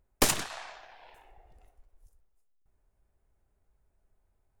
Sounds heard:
gunshot and gunfire, explosion